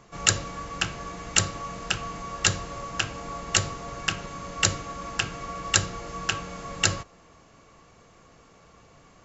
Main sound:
valve